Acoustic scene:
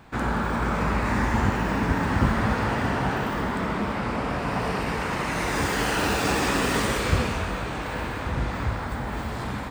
street